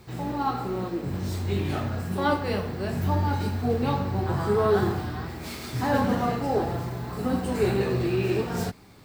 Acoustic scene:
cafe